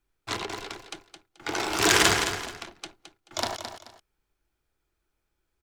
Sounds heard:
crushing